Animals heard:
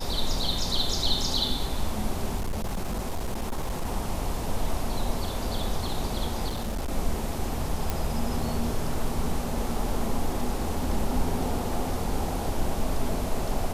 Black-throated Green Warbler, Ovenbird